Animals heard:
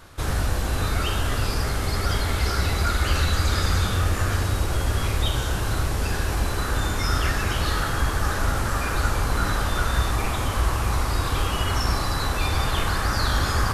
American Crow, Common Yellowthroat, Gray Catbird, Ovenbird